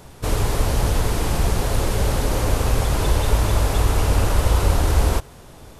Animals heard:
Great Crested Flycatcher